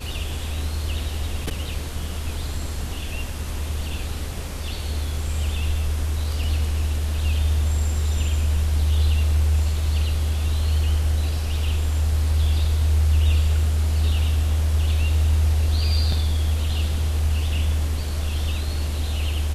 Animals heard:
Eastern Wood-Pewee, Red-eyed Vireo